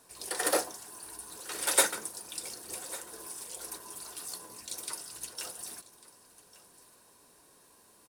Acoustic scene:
kitchen